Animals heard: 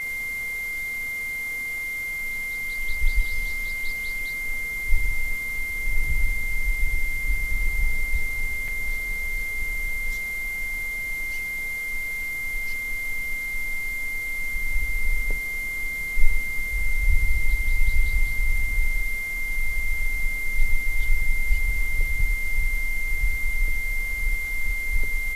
Hawaii Amakihi, House Finch